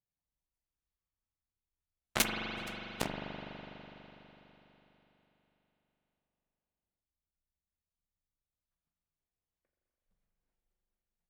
Mic used was an AKG Perception 220.
smash, impact, wood, furniture, rumble